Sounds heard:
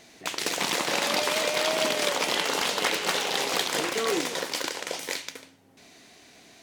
applause, crowd, cheering, human group actions